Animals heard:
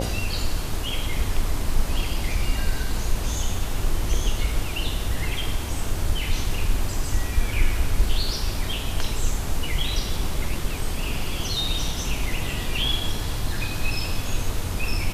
Pine Warbler, Red-eyed Vireo, Scarlet Tanager, Wood Thrush